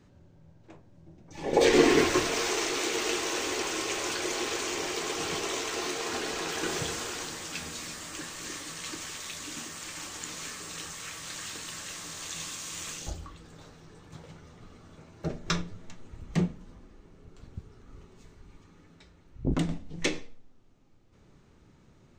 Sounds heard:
door open close, running water, toilet flushing